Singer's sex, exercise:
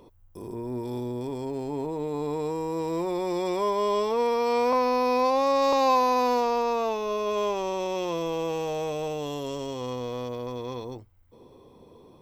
male, scales